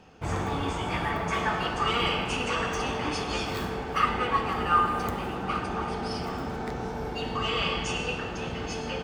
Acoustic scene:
subway station